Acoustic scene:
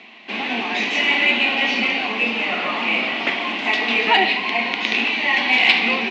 cafe